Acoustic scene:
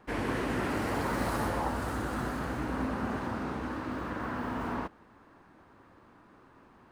residential area